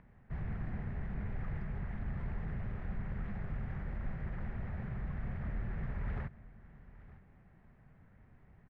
eighty containers 2
About 80 sea containers moving upstream on a ship towards Germany. I'm sitting on the riverbank with a recording Edirol R-09.